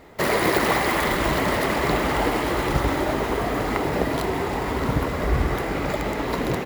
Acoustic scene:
park